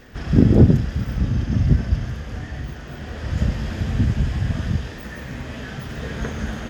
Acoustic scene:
street